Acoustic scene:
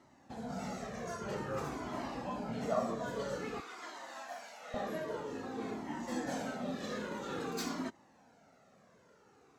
crowded indoor